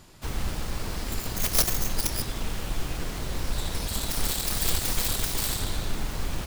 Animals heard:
Brown Creeper, Ovenbird, Pine Warbler